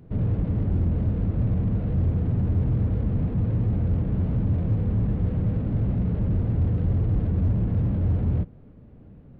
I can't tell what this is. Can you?
Recording of an air vent processed in Pro Tools.